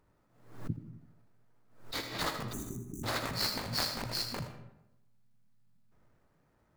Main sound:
sniff